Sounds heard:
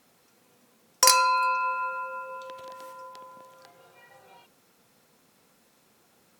chink and clink, human group actions, liquid, glass